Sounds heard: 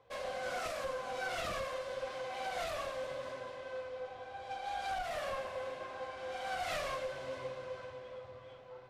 race car and auto racing, car, motor vehicle (road), vehicle